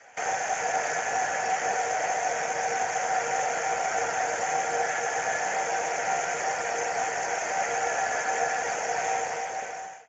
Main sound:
fan